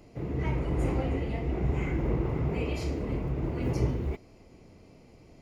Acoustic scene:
subway